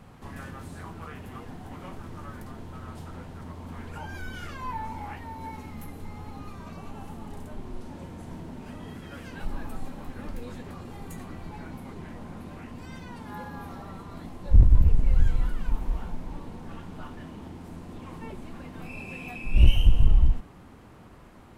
Subway Kyoto interior
Recording I made inside the subway of Kyoto, Japan. Recorded with A Zoom H5
kyoto, ambiance, train, field-recording, subway, japan, people